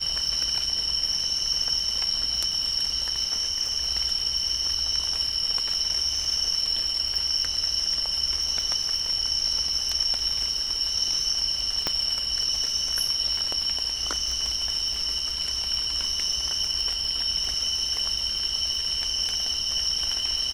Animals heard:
White-eared Ground-Sparrow